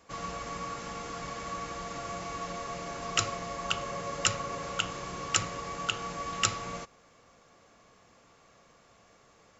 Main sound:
valve